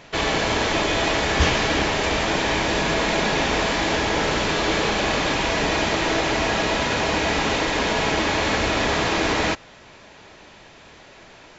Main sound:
fan